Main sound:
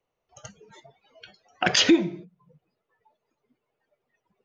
sneeze